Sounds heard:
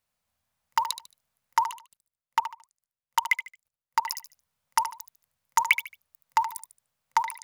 raindrop, drip, water tap and faucet, rain, water, liquid, domestic sounds and home sounds